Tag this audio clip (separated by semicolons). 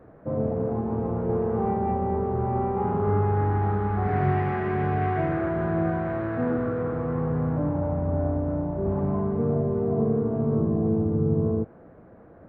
cartoon; creepy; fear; funny; game; ghost; goofy; halloween; haunted; horror; monster; organ; phantom; pumpkin; scary; score; silly; sinister; slow; soundtrack; spooky; suspense; thrill; vampire